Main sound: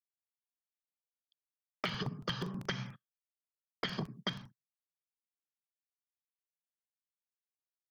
cough